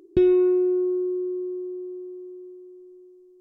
TUNE electric bass
bass, note, pcm